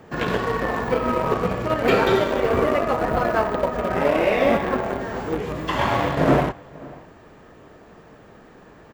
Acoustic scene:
cafe